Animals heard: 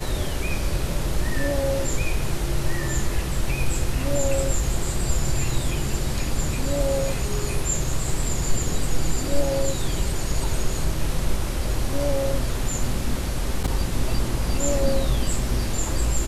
Scrub Tanager, unidentified bird